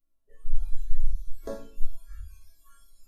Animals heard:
Erckel's Francolin